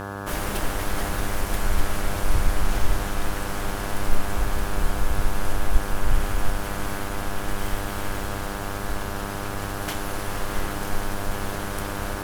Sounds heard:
wind